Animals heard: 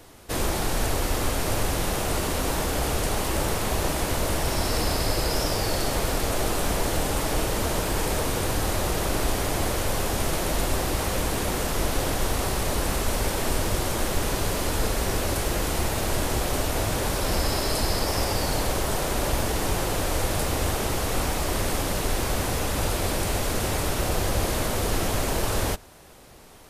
Orange-crowned Warbler